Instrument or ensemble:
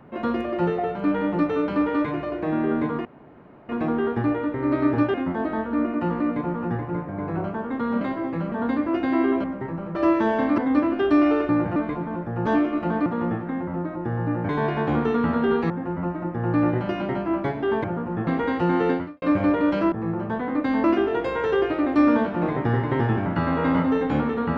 solo piano